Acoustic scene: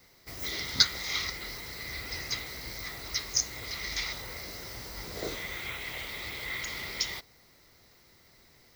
elevator